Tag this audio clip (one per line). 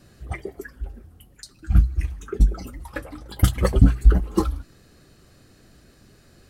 rocks
water
bump